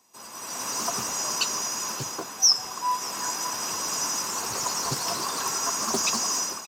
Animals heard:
Tropical Boubou, White-bellied Tit